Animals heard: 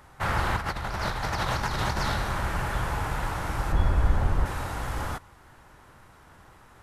Ovenbird